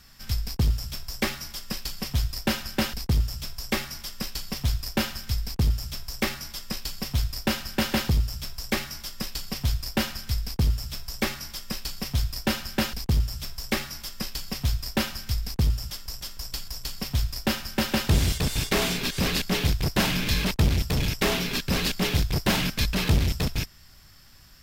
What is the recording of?
Breakbeat sequence Jungle & (distorted, brutal) Amen break- 41 [40 + end] bar - 96 BPM (no swing)
Made with Free Tuareg 1.5 and Cool Edit Pro 2.1.
This breakbeat sequence includes the hot pants break* and the amen break** (besides the four crashes added after exporting from Tuareg, mixed with Cool Edit Pro 2.1). I applied some cuts and two distorsion levels to the last one (I always loved to distort breakbeats). I made it several years ago, I think originally at 120 BPM or 140 BPM... but I wanted to check out how does it sounds at 96 BPM and I liked. Anyway, this is acid-sized (its duration is exactly 41 bars at 96 BPM), so you can change the speed to any BPM you want.
Custom scratching: Fiverr
beat, bigbeat, break, breakbeat, breaks, distort, groovy, hard, hardcore, phat, thick